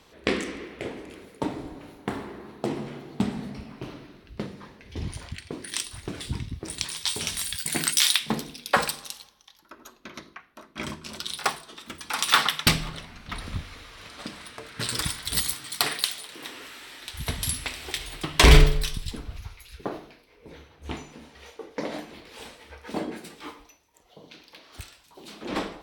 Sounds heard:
door open close, footsteps, keychain